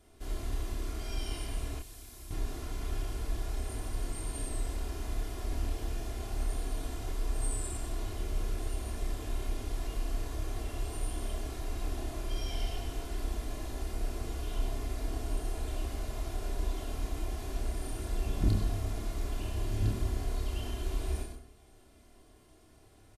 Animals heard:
American Robin, Blue Jay, Red-eyed Vireo